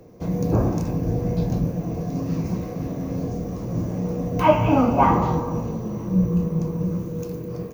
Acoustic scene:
elevator